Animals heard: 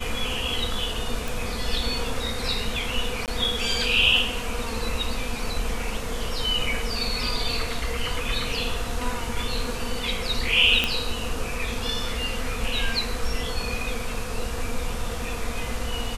Apapane, Hawaii Amakihi, Iiwi